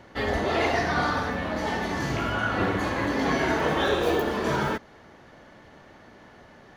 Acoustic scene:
crowded indoor